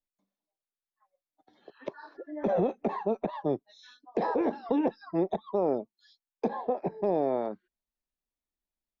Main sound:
cough